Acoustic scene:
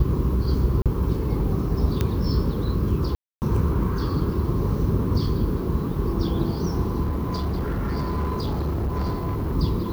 park